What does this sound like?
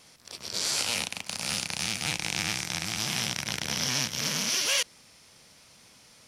Creepy Shoe Sound